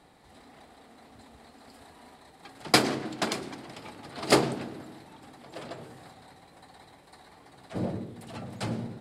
Scrapyard in the yard. Garbage removal using special truck. Worker operate the mechanical arm.
AB-stereo.
Date recorded 2012-09-24